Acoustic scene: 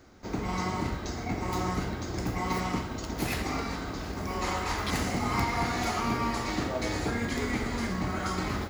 cafe